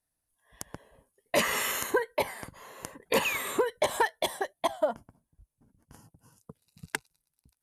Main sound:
cough